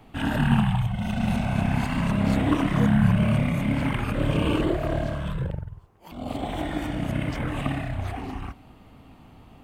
02 - reversed, pitch -24 (grain delay)
1st step of sound design in Ableton. Reversed the original and pitched it down with Ableton's grain delay.
low, sound-design, sounddesign, strange, weird